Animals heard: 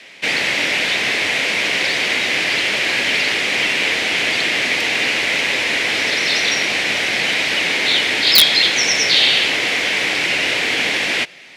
Dusky Flycatcher, Fox Sparrow, MacGillivray's Warbler